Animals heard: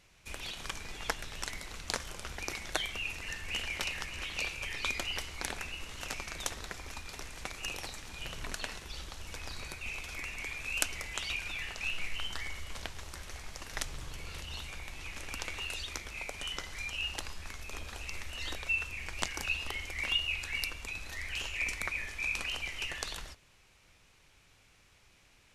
Hawaii Amakihi, Red-billed Leiothrix